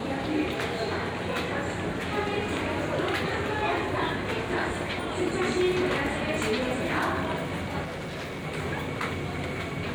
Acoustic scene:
subway station